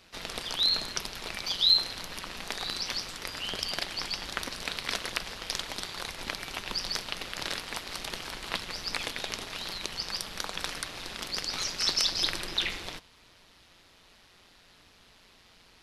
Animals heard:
Hawaii Amakihi, Iiwi, Omao